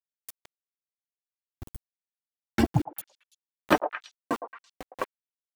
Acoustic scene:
kitchen